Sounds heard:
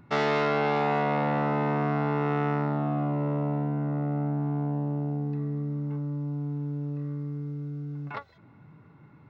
guitar, plucked string instrument, musical instrument, music